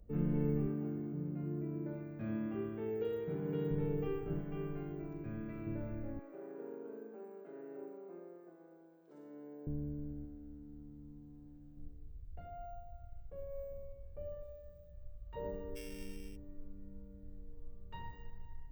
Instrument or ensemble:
solo piano